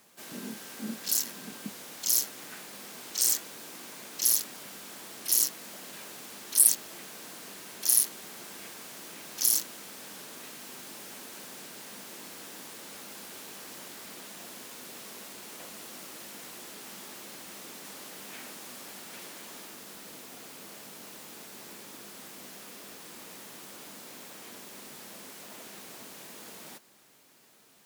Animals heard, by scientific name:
Chorthippus brunneus